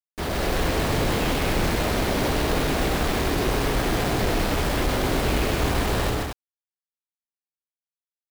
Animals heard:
Veery